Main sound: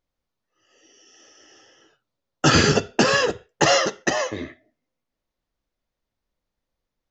cough